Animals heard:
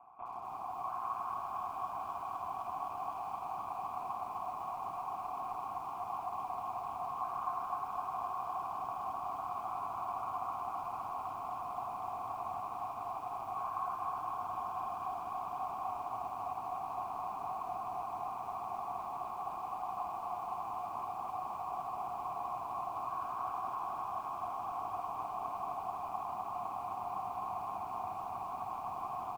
Eastern Phoebe, Red-bellied Woodpecker, unidentified bird